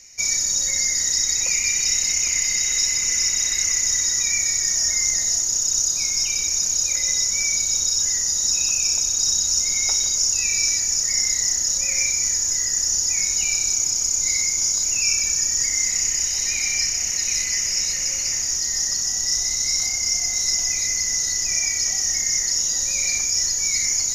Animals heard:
Goeldi's Antbird, Gray-fronted Dove, Hauxwell's Thrush, Plumbeous Antbird, Plumbeous Pigeon, Rufous-fronted Antthrush, Thrush-like Wren